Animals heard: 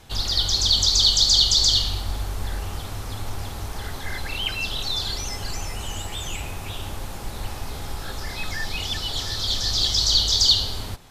Blackburnian Warbler, Ovenbird, Scarlet Tanager, Swainson's Thrush